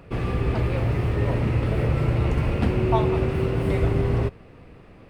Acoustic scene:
subway